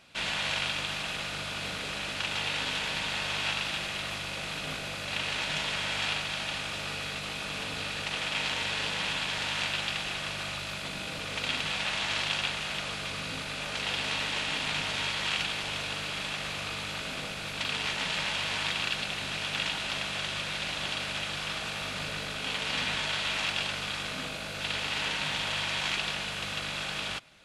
This is the sound of an under-counter fridge freezer... perhaps, er, freezing something.
Freezer, Whir